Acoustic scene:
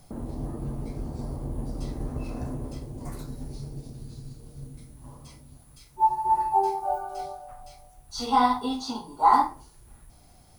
elevator